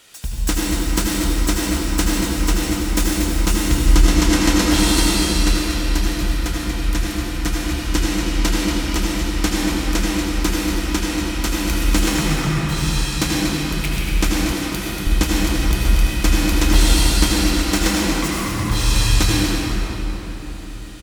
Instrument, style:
drum kit, rock